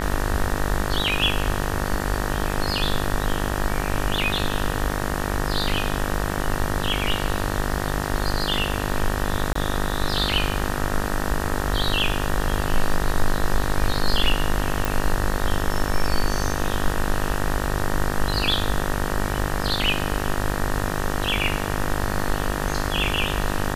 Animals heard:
American Crow, Black-throated Blue Warbler, Black-throated Green Warbler, Ovenbird, Red-eyed Vireo